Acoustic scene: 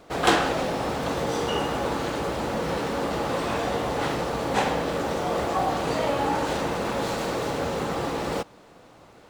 restaurant